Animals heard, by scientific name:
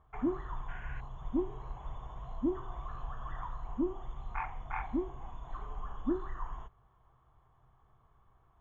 Leptodactylus labyrinthicus, Scinax fuscovarius